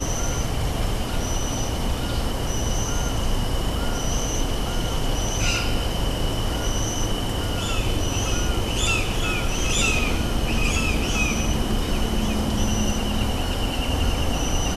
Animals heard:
Brown Jay, Laughing Falcon